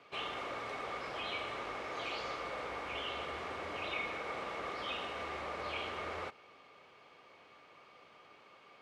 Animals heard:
Red-eyed Vireo